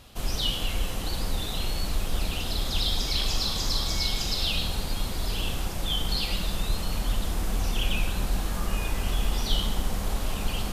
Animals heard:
Blue-headed Vireo, Eastern Wood pewee, Hermit Thrush, Ovenbird, Red-eyed Vireo